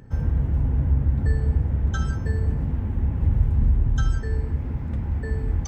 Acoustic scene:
car